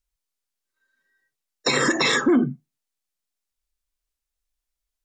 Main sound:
cough